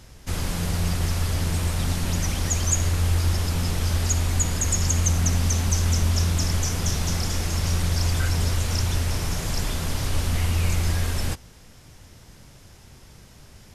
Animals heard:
Rufous-tailed Hummingbird